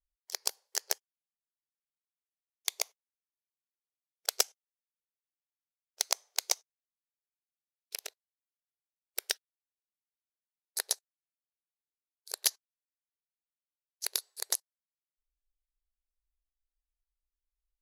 Clicking of a ball pen